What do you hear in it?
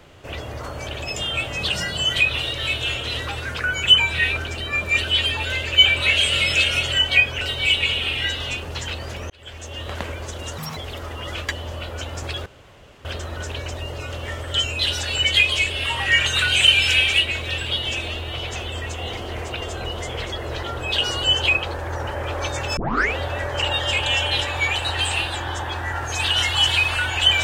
TB1 track03
This recording was done February 27th, 2009, on Sherman Island, California.
sherman-island, blackbirds, california